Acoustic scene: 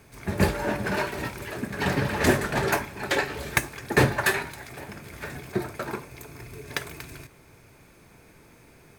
kitchen